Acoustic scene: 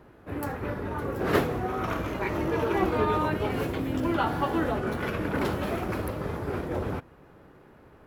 crowded indoor